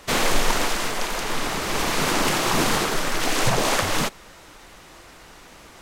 Surf loop 03-selection
lake-michigan, surf, waves